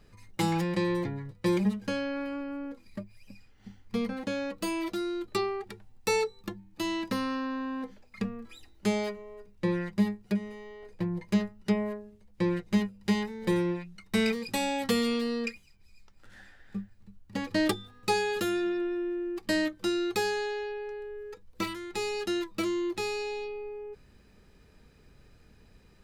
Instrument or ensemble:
acoustic guitar